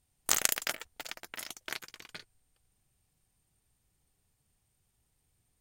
One day in the Grand Canyon I found a deep crack in a cliff so I put my binaural mics down in it then dropped some small rocks into the crack. Each one is somewhat different based on the size of the rock and how far down it went.